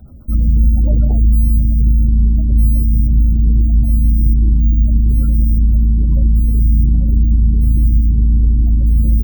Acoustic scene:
bus